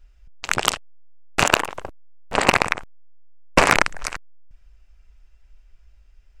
crack bones
bones, crack, sfx